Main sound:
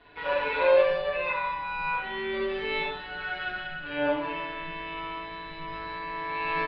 violin